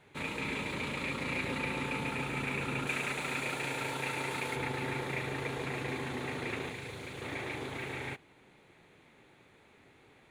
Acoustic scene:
residential area